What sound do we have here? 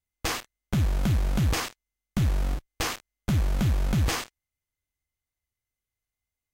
Atari ST Beat 04
Beats recorded from the Atari ST
Atari, Drum